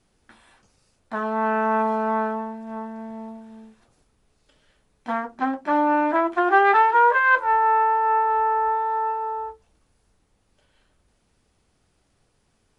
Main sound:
trumpet